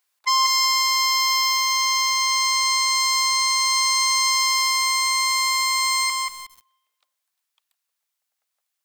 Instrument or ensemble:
accordion